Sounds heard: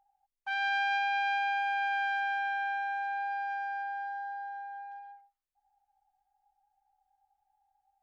trumpet, brass instrument, musical instrument, music